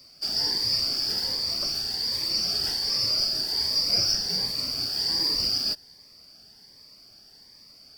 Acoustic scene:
restaurant